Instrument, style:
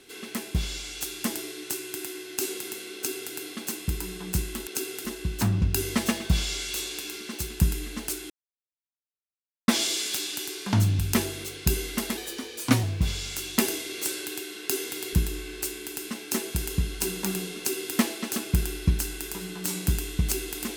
drum kit, jazz